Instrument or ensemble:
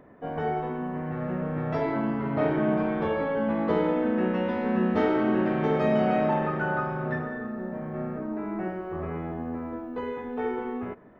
solo piano